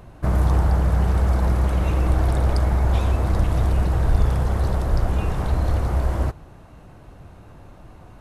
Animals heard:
Common Grackle, Killdeer, White-breasted Nuthatch